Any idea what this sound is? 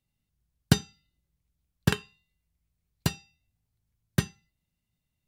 soft metallic hits
soft, metallic